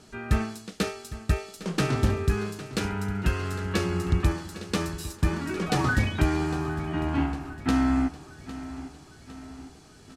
Piano Piece with Drums
Sample, Song, Piano, Original, Music